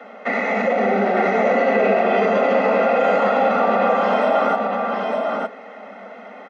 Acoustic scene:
subway station